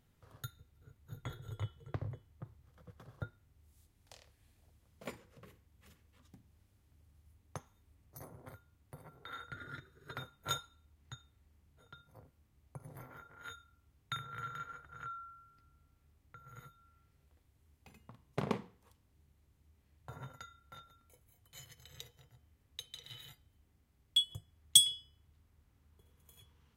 Three ceramic objects - a bowl, a bottle and a jug - clanking against each other, being handled and put down; At the end the bowl is scraped slightly and hit with a metalic object.
If what you seek is not amonst these sounds but you need ceramics, consider checking out my other sounds, i have a few more Pottery-clanking sounds there.